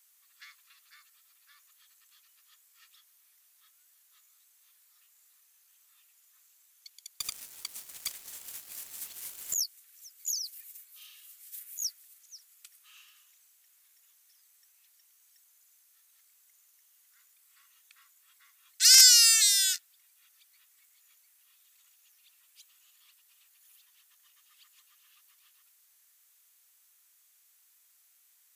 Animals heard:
Egyptian Goose, Hadada Ibis, Long-toed Lapwing, Western Yellow Wagtail